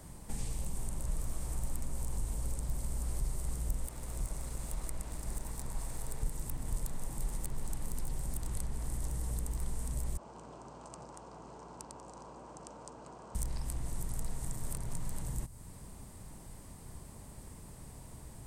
Raw recording of sounds of tadpoles making bubbles recorded with Olympus DS-40 with Sony ECMDS70P.